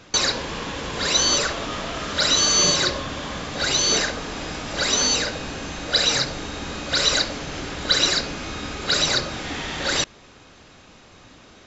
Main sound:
slide rail